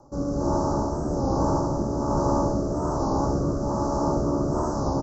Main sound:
fan